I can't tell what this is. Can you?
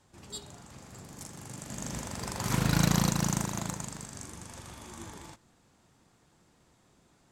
street busy scooters, people, Ouagadougou, Burkina Faso, Africa
Africa, busy, mopeds, people, scooters, street